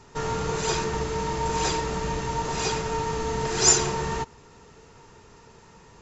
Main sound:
slide rail